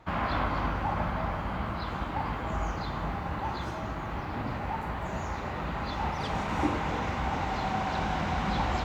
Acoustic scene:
park